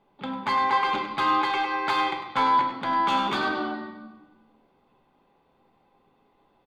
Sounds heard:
electric guitar, guitar, plucked string instrument, musical instrument, music